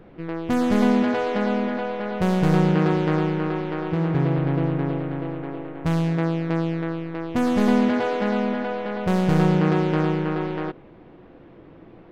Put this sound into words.
Absolute Synth
A few chords put together using an arppegiator and change in velocity.
arppegiator, delay, synth, techno, trance